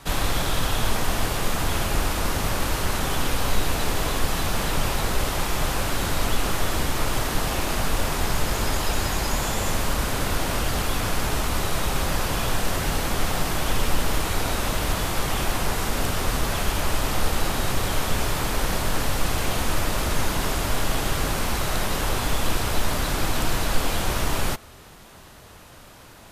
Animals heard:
Blackburnian Warbler, Hairy Woodpecker, Ovenbird